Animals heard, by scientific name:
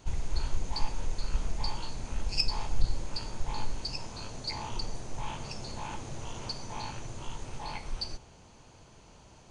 Dendropsophus minutus, Dendropsophus nanus, Pithecopus azureus, Scinax fuscovarius